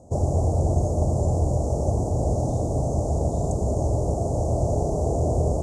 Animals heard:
American Robin